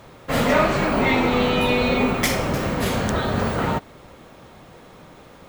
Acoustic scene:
cafe